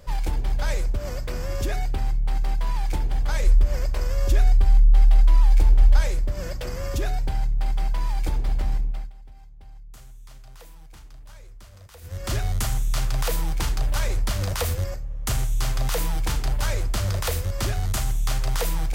Hip-hop 165 bpm
This track was made in FL studio DAW, hopefull, rythmical, punping music with some voice chants. It will be good for some comedy episodes, winning fragmrnts.
165, bpm, Hip-hop, loop, pumping, track